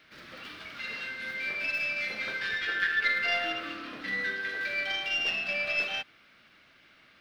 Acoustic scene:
subway station